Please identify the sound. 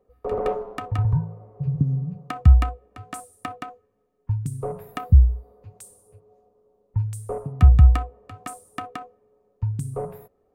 Produced for ambient music and world beats. Perfect for a foundation beat.